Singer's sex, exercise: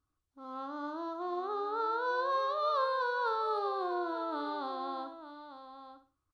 female, scales